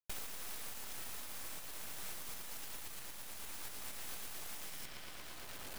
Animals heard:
Chinese Hwamei